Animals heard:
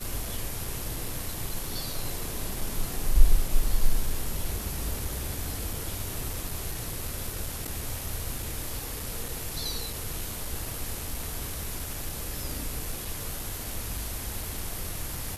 Hawaii Amakihi